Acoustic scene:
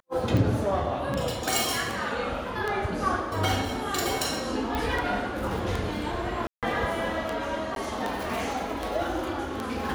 crowded indoor